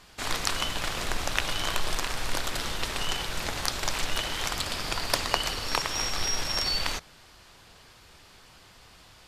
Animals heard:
Black-throated Green Warbler, Pine Warbler, Unknown